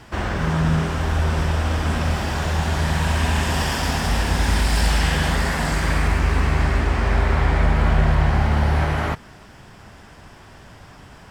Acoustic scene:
street